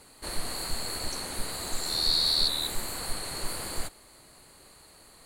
Crickets and river in China (Songpan)
china, cicada, cricket, crickets, emei, field-recording, insects, nature, night, river, shan, summer